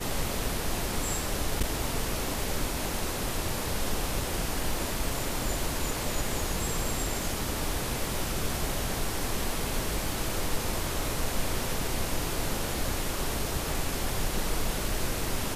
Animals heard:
Golden-crowned Kinglet